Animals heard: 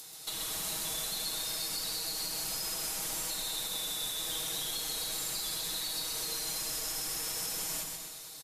Winter Wren